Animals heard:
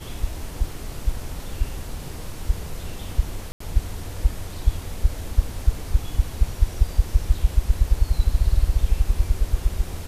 Black-throated Blue Warbler, Black-throated Green Warbler, Red-eyed Vireo, Ruffed Grouse